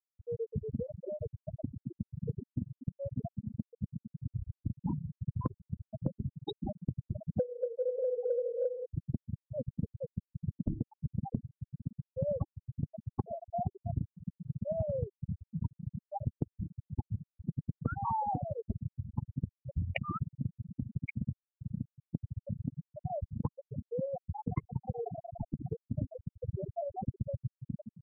basketball crowd
busy basketball court